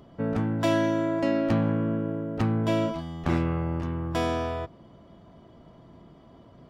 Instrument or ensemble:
acoustic guitar